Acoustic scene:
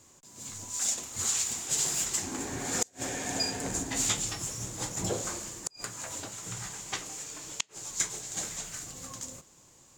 elevator